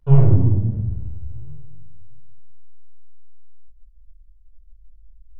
Tonic Weired Electronic Low Fequency Effect
This is a weird electronic low frequency sample. It was created using the electronic VST instrument Micro Tonic from Sonic Charge. Ideal for constructing electronic drumloops...
drum, electronic